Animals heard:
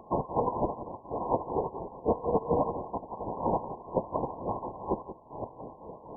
Black-billed Thrush, Buff-throated Saltator, White-winged Becard